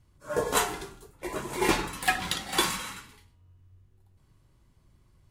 pots n pans 05
pots and pans banging around in a kitchen
recorded on 10 September 2009 using a Zoom H4 recorder
pans, kitchen, rummaging, pots